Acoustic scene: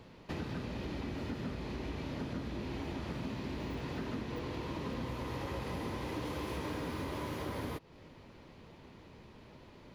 subway station